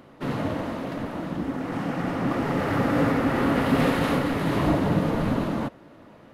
strong waves
Sound of waves on the rocky seashore recorded on the island Vis, Croatia.
beach, coast, coastal, field-recording, noise, ocean, sea, seaside, shore, splash, splashing, surf, water, wave, waves